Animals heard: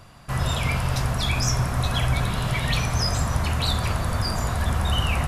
Gray Catbird